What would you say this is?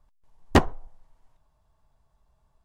Plastic Bottle or Container Slam
Manipulated to sound like placing a giant container holding liquid onto a desk.
*This was made to sound like placing a giant hand sanitizer bottle on a desk
bottle, container, drop, place, plastic, slam